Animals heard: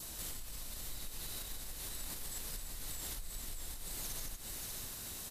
Golden-crowned Kinglet, Mountain Chickadee